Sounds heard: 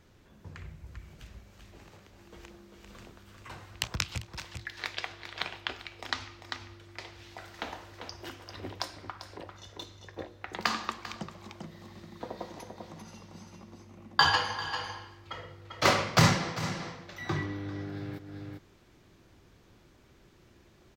cutlery dishes, footsteps, microwave